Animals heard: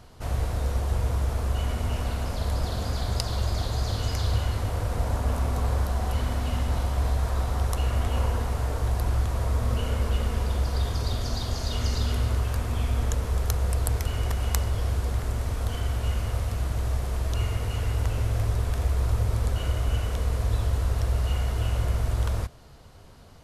Ovenbird, Red-bellied Woodpecker